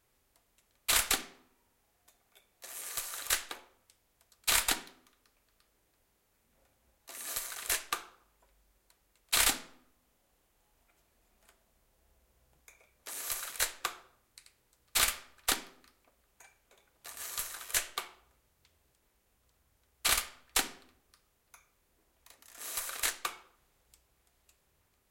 Kamera, kinofilmikamera / Camera, photo camera, film, shots, shutter, click, various speed, winding film, interior (Hasselblad 500 c/m)
Kinofilmikamera, järjestelmäkamera, laukaisuja eri valotusajoilla ja filmin kääntöjä. Sisä. (Hasselblad 500 c/m).
Paikka/Place: Suomi / Finland / Vihti
Aika/Date: 11.06.1981
Interior, Yleisradio, Yle, Valokuvaus, Filmi, Laukaus, Shoot, Soundfx, Laukoa, Film, Photo, Shot, Kamera, Tehosteet, Finland, Suljin, Shutter, Finnish-Broadcasting-Company, Camera, Photography, Suomi, Field-Recording